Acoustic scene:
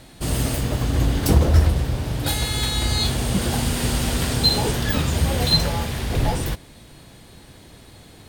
bus